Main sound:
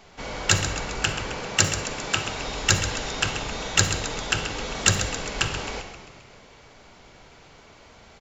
valve